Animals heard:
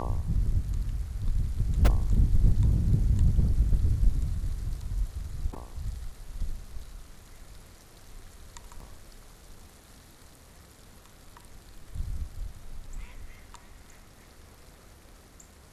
Mallard, Northern Cardinal